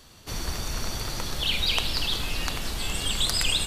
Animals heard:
Black-and-white Warbler, Dark-eyed Junco, Ovenbird, Red-breasted Nuthatch, Red-eyed Vireo